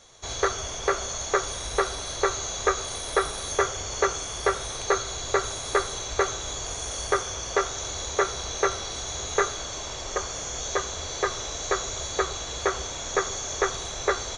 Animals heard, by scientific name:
Boana faber